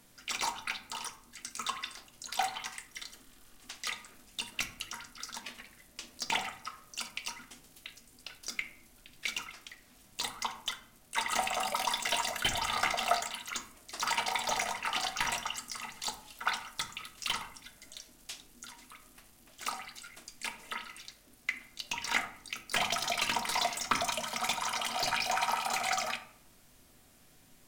Correr el vino :: Racking wine
Es frecuente hacer vino artesanal en el Valle del Tiétar.
"Correr el vino" es dejarlo salir lentamente de la tinaja a otro recipiente para decantarlo tras la fermentación.
En el audio se escucha el chorro del vino saliendo de la tinaja, el llenado de una garrafa y comentarios sobre el vino.
Grabado en el invierno del 2015 en el pajar de Félix.
It is frequent to make artisanal wine in the Tietar valley.
Racking is moving wine from one barrel to another using gravity to decant it after fermentation.
You can hear the wine trickling out of the barrel, filling out a bottle and opinions on wine.
Recorded in the winter of 2015 at Felix's barn.
splash, flow, La-Adrada, liquid, artesania, Spain, trickle, lore, vino, liquido, tradiciones